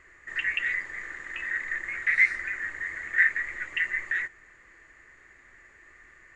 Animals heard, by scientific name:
Sphaenorhynchus surdus